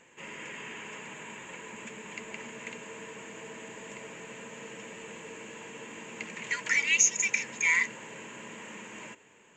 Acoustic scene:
car